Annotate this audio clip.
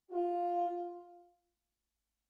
tuba note17
game, games, sounds, video